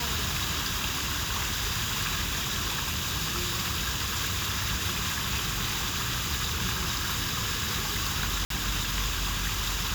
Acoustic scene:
park